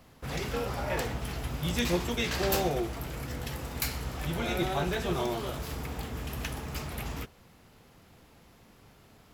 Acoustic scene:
crowded indoor